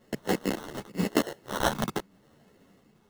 dhunhero cartoonstretch rubbingmiccover
I messed around with my microphone and rubbed its cover, and I had the idea to record it. So I did, and I made a stretchy-like sound effect.
cover, stretch, rub